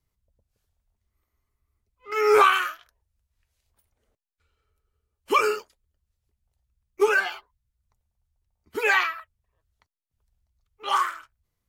Aaron Helm
Some good fighting screams
fight, funny, gut, scream, flying, punch